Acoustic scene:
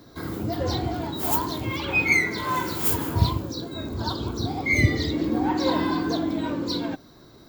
residential area